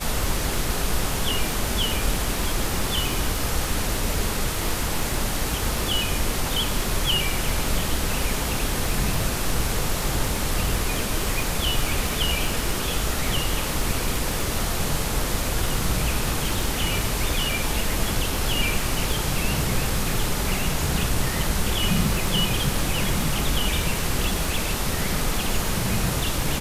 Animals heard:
American Robin, Black-headed Grosbeak